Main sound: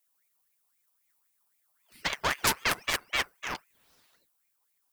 laughter